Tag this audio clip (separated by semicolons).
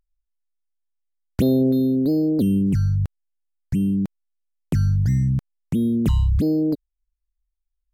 Arpeggiator; Arpio5; Synth